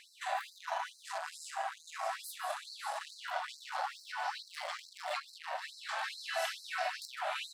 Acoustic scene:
cafe